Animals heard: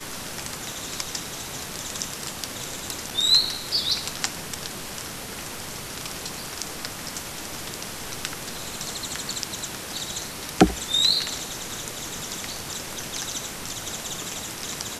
Hawaii Akepa, Iiwi, Warbling White-eye